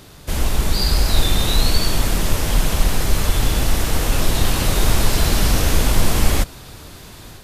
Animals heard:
Black-throated Blue Warbler, Eastern Wood pewee